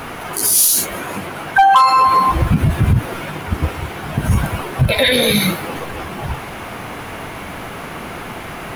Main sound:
throat clearing